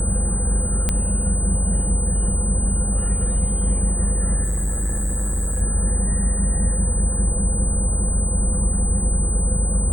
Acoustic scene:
bus